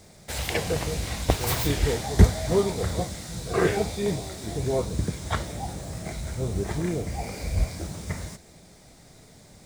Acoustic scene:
park